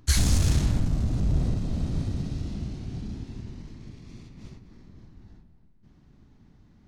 Missile Blast 1
A warm, fuzzy explodey sound effect made from the close, centered recordings of carbon dioxide releases from fizzy drinks (especially litre bottles due to the size and pressure) and blowing into the microphone for the tail of the sound. In doing so, the editation went like this:
CARS/SLED
(Compression, Automation, Reverberation, Synth/Sampling, Limiting, Equalization, Distortion)
explode, explosion, attack, kaboom, missile, destruction